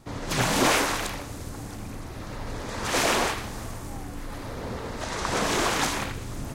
Water wave Beach Peoples Field-recording 200815 0036
Water wave Beach Peoples ships Field-recording
Recorded Tascam DR-05X
Edited: Adobe + FXs + Mastered
beach, coast, field-recording, nature, ocean, Peaceful, people, Peoples, sea, seaside, ships, shore, speak, vast, water, wave, waves